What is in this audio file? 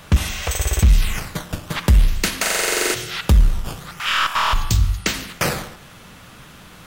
Glitch Drum loop 9a - 2 bars 85 bpm
Loop without tail so you can loop it and cut as much as you want.